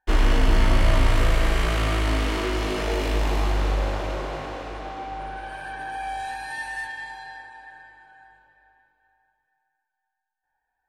Horror Hit 4
Produced in FL Studio using various VSTs
suspense, drama, scary, soundtrack, ambient, thrill, sinister, soundscape